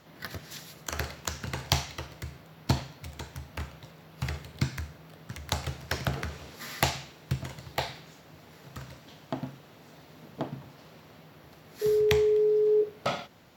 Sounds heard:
keyboard typing, phone ringing